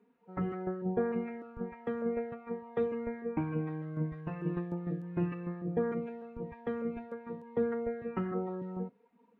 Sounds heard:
piano, keyboard (musical), musical instrument, music